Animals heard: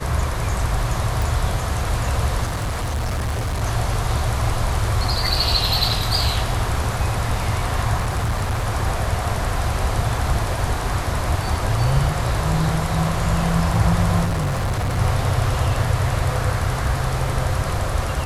Red-winged Blackbird